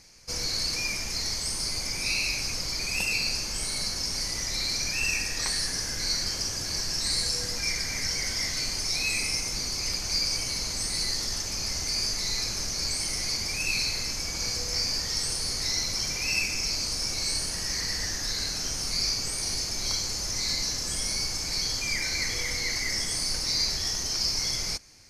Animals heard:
Buff-throated Woodcreeper, Hauxwell's Thrush, Spot-winged Antshrike